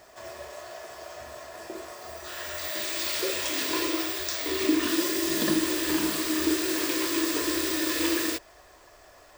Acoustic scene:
restroom